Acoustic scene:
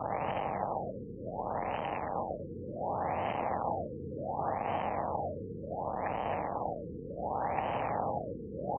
car